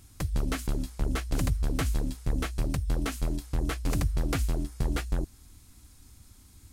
SNS GALLOPPE 3
a free tekno Bass/Drumloop
Made by SNS aka Skeve Nelis
drum, techno, bass, electro, tribe, bassloop, loop, tekno, drumloop